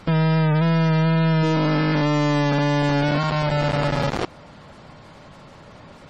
The Mute Synth can producce some unstable sounds.
Here is a mid pitch sound that starts OK but quickly breaks up.